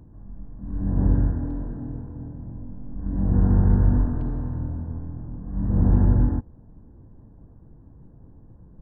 BOLO Julie 2014 2015 klaxon
This recorded sound have been taken from a horn of a car. I modified it on Audicity in order to give more deepness to the sound. Now it sounds more like a boat horn.
What I modified :
Speed reduction : -77
Reverse direction
Reverberation
deepness, horn